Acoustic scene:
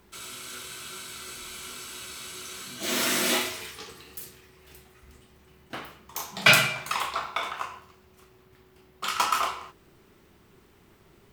restroom